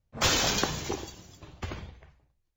Glass Breaking
A Grass Breaking sound effect , use this with your imagination to create any thing :D , enjoy !
breaking, fx, glass, Glass-Break, sound-effect